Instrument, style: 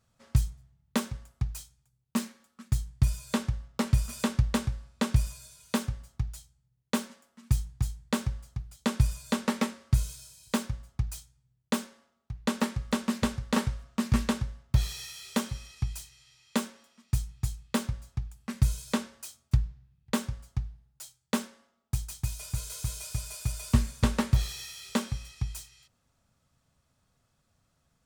drum kit, funk